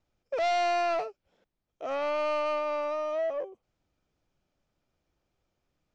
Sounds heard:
human voice